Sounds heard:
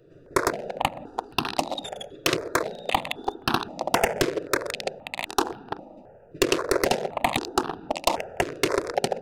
fireworks, explosion